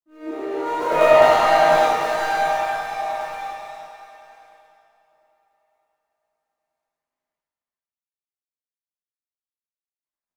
Flute Musical Orgasm
Musical representation of a climax. Thanks to Emily Rose Duea for playing the flute.
climax, flute, musical, orgasm, pleasure, reverb, woodwind